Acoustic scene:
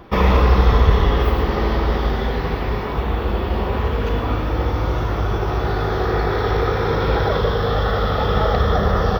residential area